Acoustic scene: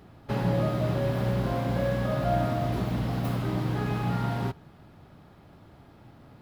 crowded indoor